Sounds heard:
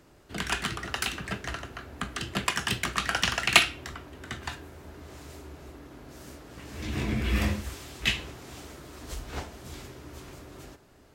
footsteps, keyboard typing